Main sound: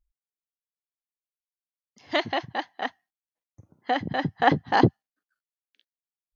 laughter